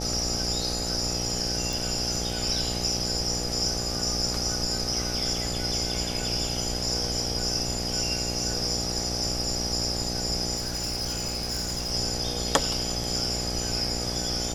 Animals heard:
Buff-throated Saltator, Striped Cuckoo, Undulated Tinamou, White-throated Toucan, White-winged Becard, unidentified bird